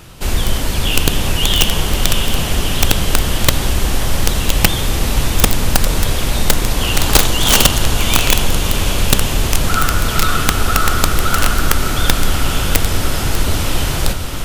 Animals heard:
American Crow, Blue-headed Vireo, Red-eyed Vireo, Scarlet Tanager